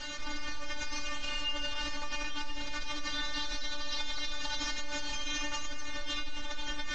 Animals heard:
Blackburnian Warbler, Hermit Thrush, Northern Parula, Ovenbird, Red-eyed Vireo